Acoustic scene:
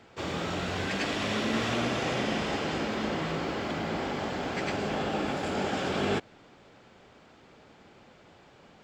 street